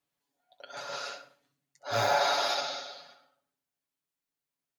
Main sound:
sigh